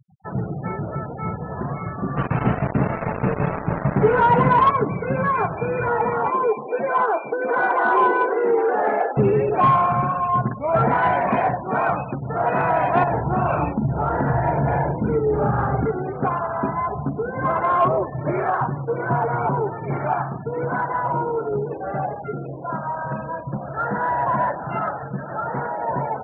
Bogota Demonstration
Recorded in Bogota Colombia on a demonstration of students. The demonstration was for free education. Equipment was a Rode NT-4 Stereo mic thru a Rode Boom and a Fostex FR2.
Woloszy, bildung, Tunk, edjucation, Woloszyn-Mike, t, capital, students, bogota, universidad-national, colombia, universit, parolen, demonstration, free-education, national-university, EDU, estudiantes, demo, Mike-Woloszyn, studenten